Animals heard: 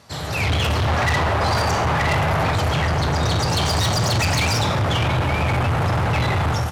Gray Catbird, Ovenbird, Tufted Titmouse